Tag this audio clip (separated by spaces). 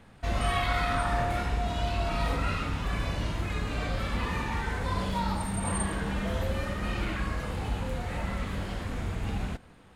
footsteps cars